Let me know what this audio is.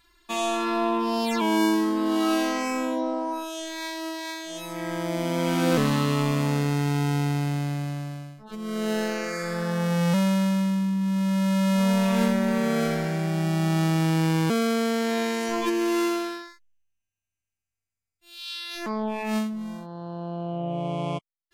DivKid 4 Voice Ambient Reel - DRY ONLY
Created by DivKid for use in the Make Noise soundhack Morphagene.
There are Dry-Only, FX-Only, and Mix versions of this Reel in the pack.
Patch Walkthrough
The patch starts with the Qu-Bit Chance providing discrete random values (sample and hold) going into an Instruo Harmonaig. This takes the stepped random voltages and quantizing them to a given scale. I put in the notes C D Eb F G Ab Bb which is a C natural minor scale, the relative minor of Eb major (for anyone that's curious). However like most of my modular work I didn't actually tune the oscillators to anything specific. So treat the scale as a pattern of intervals not a set of specific notes. The quantized notes then form 4 voice chords giving us a root, third, fifth and seventh CV output that will be diatonic following the scale pattern, meaning the third will be major or minor, the seventh major, minor or dominant and the fifth natural or diminshed to suit the scale.